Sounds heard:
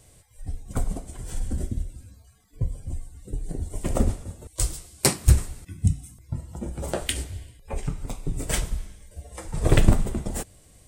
cat, domestic animals and pets, animal